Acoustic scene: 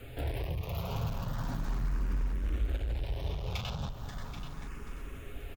residential area